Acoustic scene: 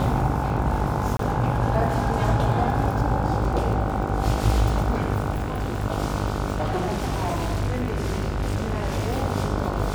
subway station